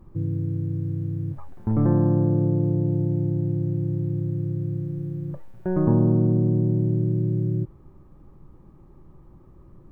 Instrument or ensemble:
electric guitar